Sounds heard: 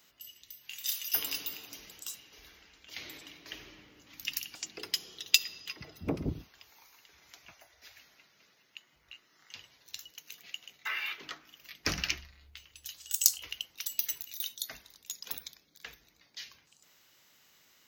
door open close, footsteps, keychain